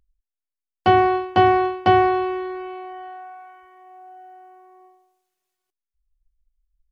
F Sharp Piano Sample
piano, sharp